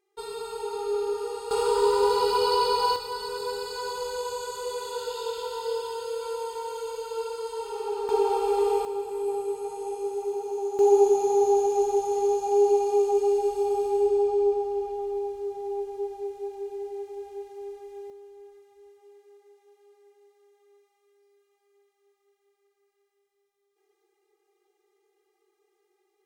Heavily modified my vocals to create something atmospheric. Enjoy!
(Unmastered)
Calm, Serene, Soothing, Soundscape